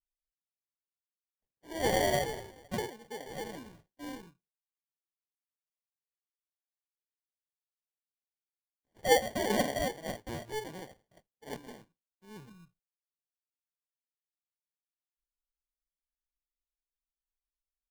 gasps small crowd
A small crowd of 5-6 voices (both male and female) gasping in surprise and alarm. Startled/disgusted/shocked tone. Two separate gasps are included.
alarmed, amazed, breath, crowd, disgusted, female, gasp, gasping, group, horror, inhale, male, scared, shock, shocked, startled, surprise, voice